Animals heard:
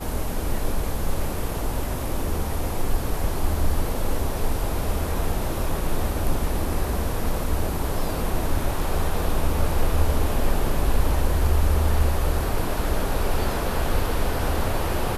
Hawaii Amakihi